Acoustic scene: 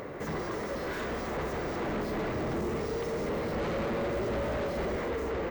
bus